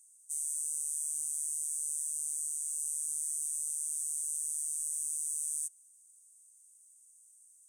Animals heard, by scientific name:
Diceroprocta eugraphica